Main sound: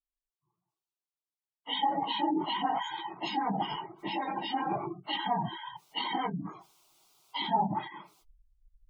cough